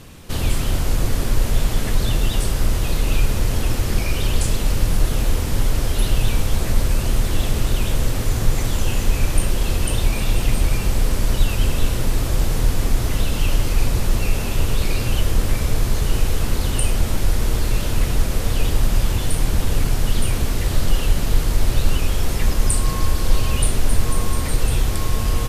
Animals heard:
American Robin, Black-and-white Warbler, Nashville Warbler, Red-eyed Vireo, Unknown